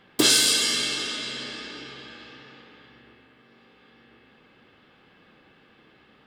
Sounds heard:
crash cymbal, cymbal, percussion, musical instrument, music